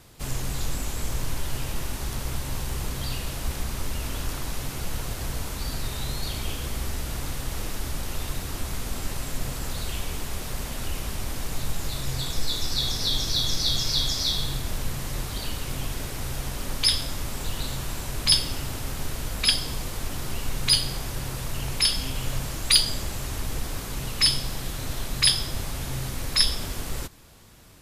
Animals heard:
Blackburnian Warbler, Eastern Wood pewee, Hairy Woodpecker, Ovenbird, Red-eyed Vireo